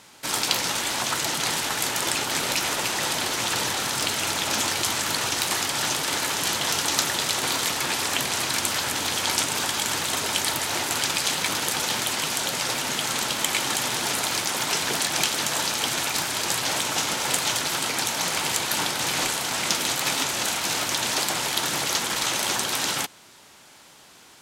This is a recording right next to water falling into a bucket while its raining.
I have a second recording of it been recorded at about 5 feet away that is also uploaded. Enjoy.